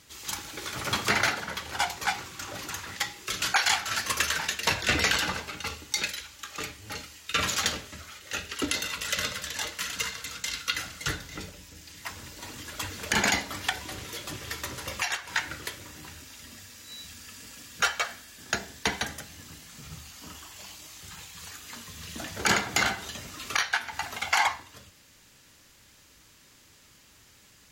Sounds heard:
cutlery dishes, running water